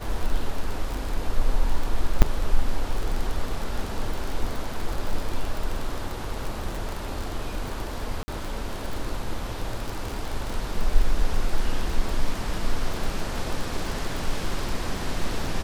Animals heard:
Red-eyed Vireo